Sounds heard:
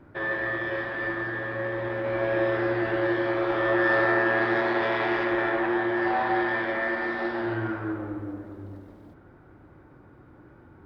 alarm